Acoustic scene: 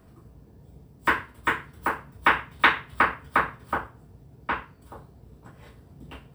kitchen